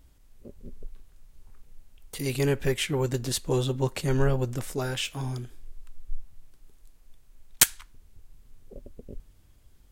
Picture with disposable camera with flash on
Recorded with a condenser mic, I recorded the sound of a picture being taken with the flash on with a disposable camera.
camera, flash, disposable, picture